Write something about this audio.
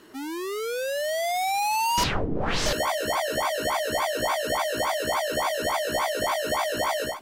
RIGAUD Matthieu 2015 2016 MagicRay
When a superhero or a wizard wants to launch a powerful attack, he uses a Magic Ray like this. First, he prepares his attack that will grow fast, and when it is ready to go, the laser will be launched in a big wave.
Sound made entirely with Audacity. The second part can be repeated in a loop.
Production steps :
-generate shirp : waveform square, frequency start 220 end 980, duration 2 seconds and amplitude start 0.2 end 0.8 on Track 1
- Effect Amplify : amplification : -7,5 on Track 1
- Create another track (Track 2), generate tone : waveform square, frequency 220, duration 6 seconds, amplitude 0.2
- Phaser on Track 2 :
Stages : 24
Dry/Wet : 185
LFO Frequency (Hz) : 2,8
LFO Start Phase (deg.) : 300
Depth : 190
Feedback (%) : 30
-Change Pitch of Track 2 from 219,403 to 492,543
-Change Speed of Track 2 : Percent Change 25,000
- Place the content of Track 2 following the rest of Track 1 but keep a gap of more or less 0.5 seconds between the two contents.
- Delete Track 2
magic, special, ray, wave, superheroes, fantasy, manga, attack, effect